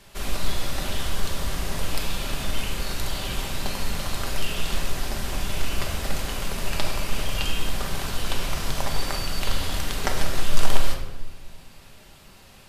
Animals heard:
Black-throated Green Warbler, Eastern Wood pewee, Red-eyed Vireo